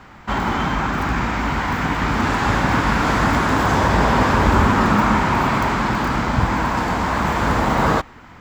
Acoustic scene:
street